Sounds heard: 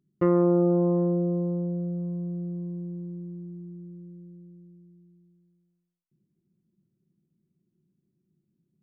bass guitar, guitar, plucked string instrument, musical instrument, music